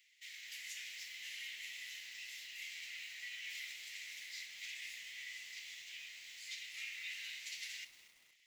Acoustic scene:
crowded indoor